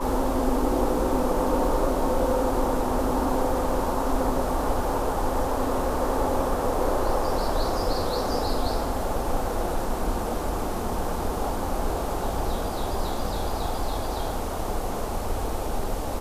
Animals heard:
Common Yellowthroat, Ovenbird